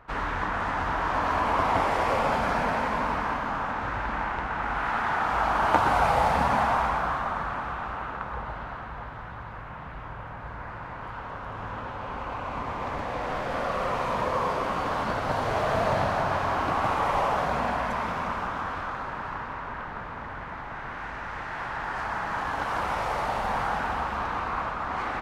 DVP Traffic Under Bridge
parkway, don, toronto, bridge, valley, subway, traffic, under, bys